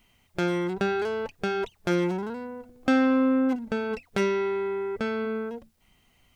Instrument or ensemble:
acoustic guitar